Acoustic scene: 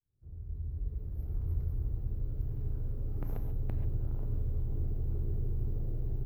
car